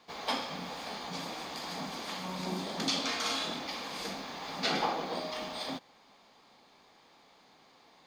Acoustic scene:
cafe